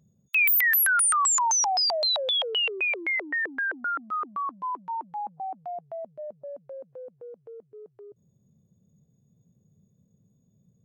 bleepy computer fallin' down
bleep, cartoon